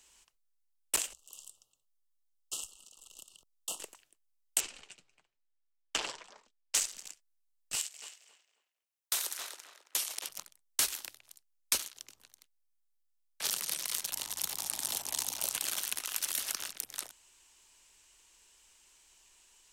package (bones or gravel hit)2
bones, crack, sfx